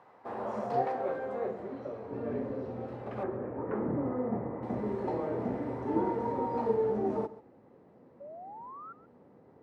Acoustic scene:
cafe